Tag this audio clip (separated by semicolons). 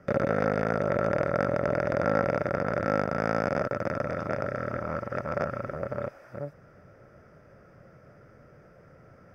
Evil; Ghost